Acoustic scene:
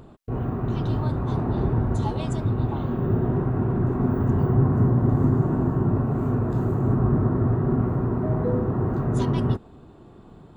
car